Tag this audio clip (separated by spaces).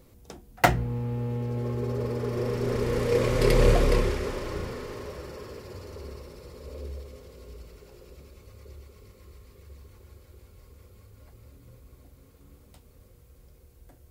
bathroom fan